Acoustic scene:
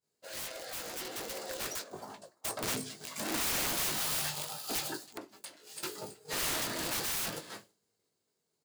elevator